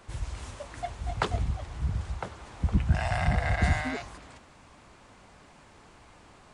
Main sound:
sheep or goat bleat